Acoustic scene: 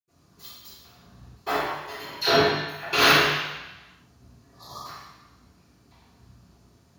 kitchen